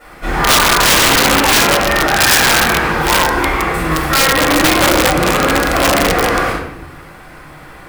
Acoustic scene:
crowded indoor